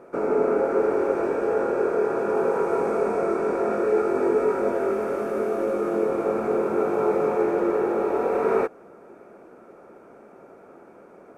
Drone 2 [thunder tube]
This deep, roaring drone clip was modified from a thunder-tube instrument.
deep, thunder